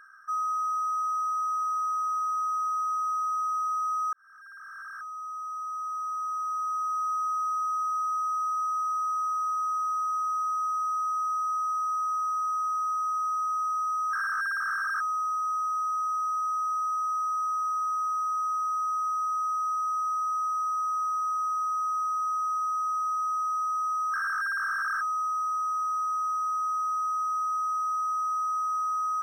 SDR 2014-09-04 127KHz periodic Bleepedibloops
This is one of multiple samples I have recorded from short wave radio, and should, if I uploaded them properly be located in a pack of more radio samples.
How the name is built up:
SDR %YYYY-MM-DD%_%FREQUENCY% %DESCRIPTION% (unfortunately I didn't get to put in the decimals of the frequency when I exported the samples T_T)
I love you if you give me some credit, but it's not a must.
SDR, radio